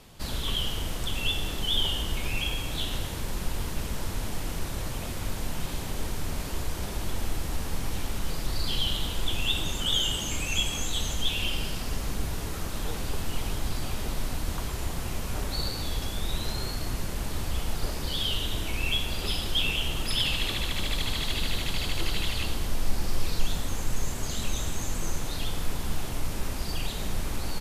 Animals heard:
Black-and-white Warbler, Eastern Wood pewee, Hairy Woodpecker, Mourning Warbler, Red-eyed Vireo, Scarlet Tanager